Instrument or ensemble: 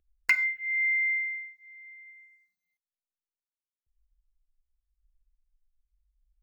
hand chimes